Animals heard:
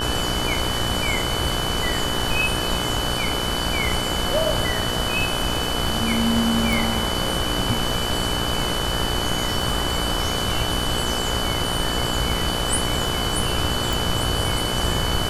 Yellow-backed Oriole, unidentified bird